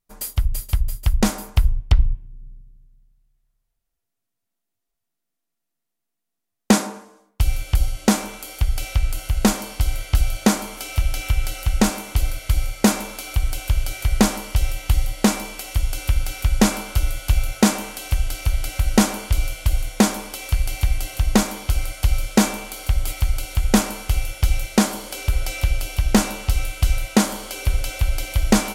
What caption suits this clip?
Rock - Funk drum loops @ 88 bpm
Drum loop in funk-rock style, 4/4 signature with a cicle of 7 on 8
drum, funk, loop